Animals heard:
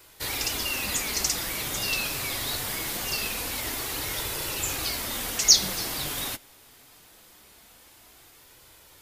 Variable Sunbird